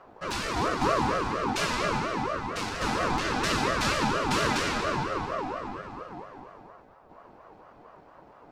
120 bpm. Key unknown. Created in Reason.